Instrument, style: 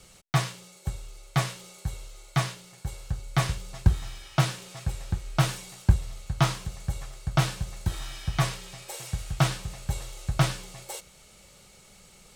drum kit, rock